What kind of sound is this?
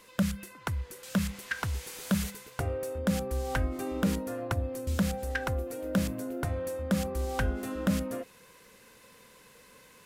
Sea World
My attempt at a short beat. Originally made for a friend. Decided to upload it here as well.